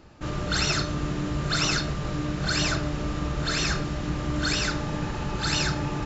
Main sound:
slide rail